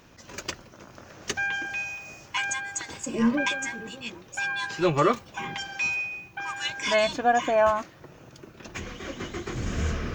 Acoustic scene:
car